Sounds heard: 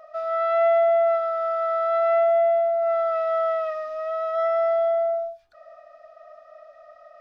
wind instrument and woodwind instrument, musical instrument, music